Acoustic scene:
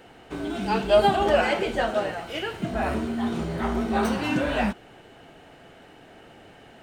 crowded indoor